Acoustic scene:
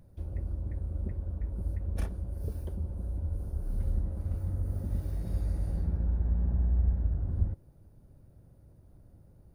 car